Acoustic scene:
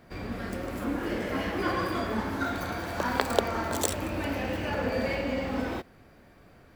subway station